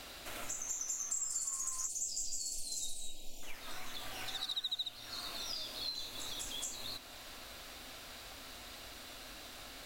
Kookaburras and other birds of Dorrigo Rain Forest-NSW-Aust
Field Recording in Dorrigo World Heritage National Park, NSW, Australia. 5.30 am dawn chorus.
Australian-birds, field-recording, Kookaburras